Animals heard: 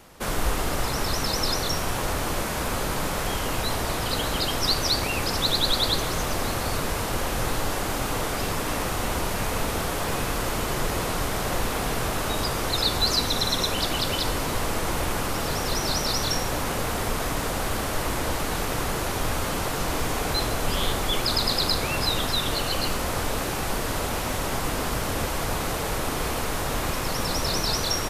Fox Sparrow, MacGillivray's Warbler, Red-breasted Nuthatch